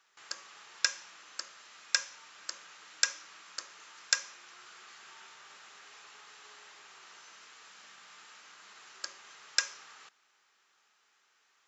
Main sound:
valve